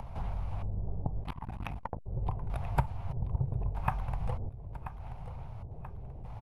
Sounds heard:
keyboard typing